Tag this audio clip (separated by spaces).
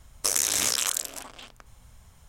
fart flatulence liquidy squishy wet